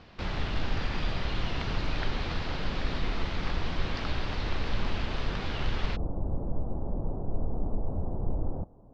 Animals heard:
Black-throated Green Warbler